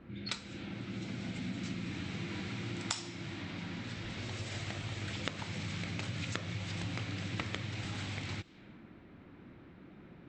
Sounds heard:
door open close, footsteps, light switch